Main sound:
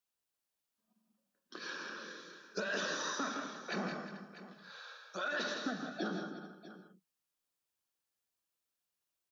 cough